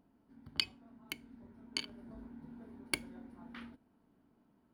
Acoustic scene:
kitchen